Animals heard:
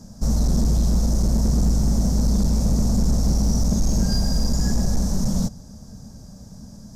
Black-throated Green Warbler, Blue Jay, Red-eyed Vireo